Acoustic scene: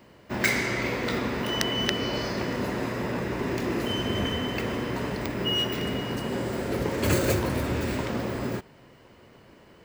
subway station